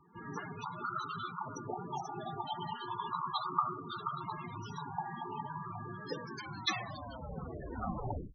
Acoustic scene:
restroom